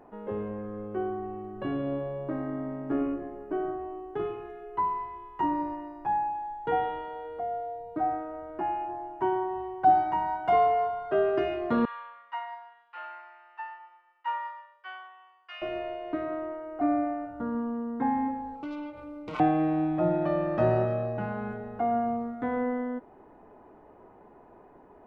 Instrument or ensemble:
solo piano